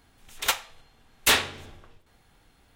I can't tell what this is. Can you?
Various sounds from around my kitchen this one being the microwave being the oven door slammed